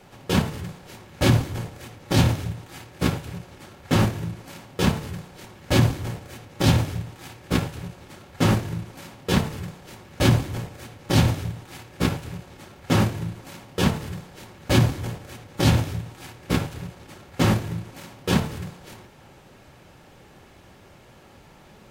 Short bursts of an artificial shovel, hitting what might appear to be hollow wood and gravel. This sound was generated by heavily processing various Pandora PX-5 effects when played through an Epiphone Les Paul Custom and recorded directly into an Audigy 2ZS.